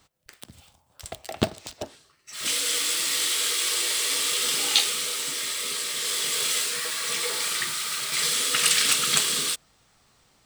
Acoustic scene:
restroom